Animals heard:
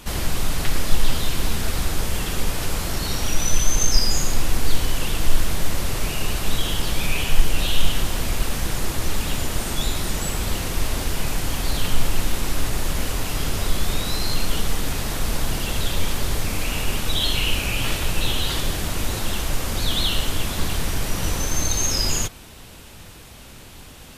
Black-throated Green Warbler, Blackburnian Warbler, Blue-headed Vireo, Eastern Wood pewee, Red-eyed Vireo, Scarlet Tanager